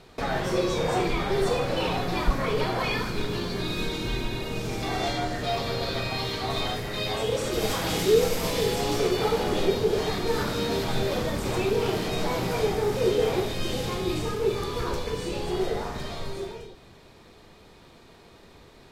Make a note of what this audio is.
Recorded with H2 in a Geant hypermart... One of the noisiest places I know. Loud electronic hawking & muzak loops to inspire consumption. Raw.
taiwan, field-recording